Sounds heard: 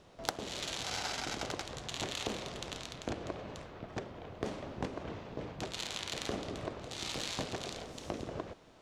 fireworks, explosion